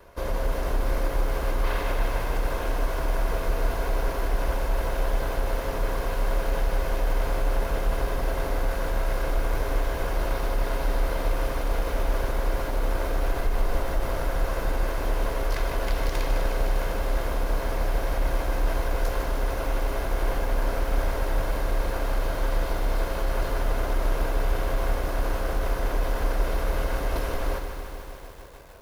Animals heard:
Common Yellowthroat